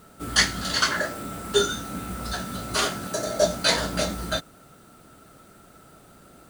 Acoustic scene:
kitchen